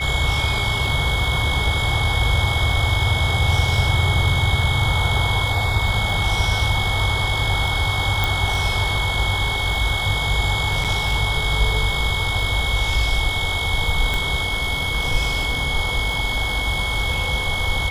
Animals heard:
Gray Catbird